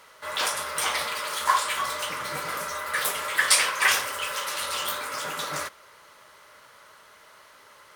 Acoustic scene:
restroom